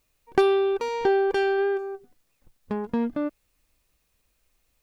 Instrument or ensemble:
acoustic guitar